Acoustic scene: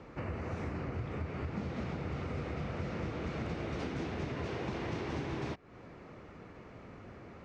subway station